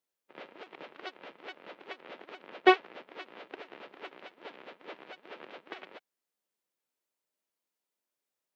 Explor3r Modulated Extreme9 Filtered2
Here I have used a low pass combined with a high pass filter to exclude the top and bottom frequencies.This kind of processing works well for sounds produced by Frequency of Phase Modulation. The resulting sound is less tiring because it lacks the booming bass and shrieking high frequencies.
chaos, chaotic, electronic, explor3r, filter, filtered, modulated, noise, vst